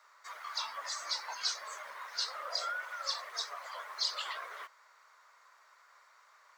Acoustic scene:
park